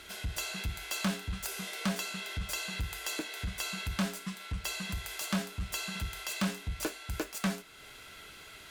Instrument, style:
drum kit, latin